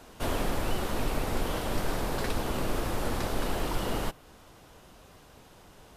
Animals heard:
Scarlet Tanager